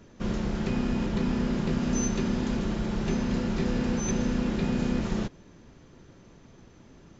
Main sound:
slide rail